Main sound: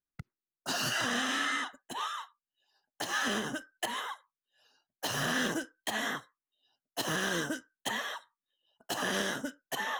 cough